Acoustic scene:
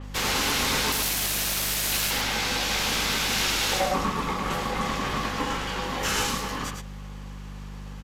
restroom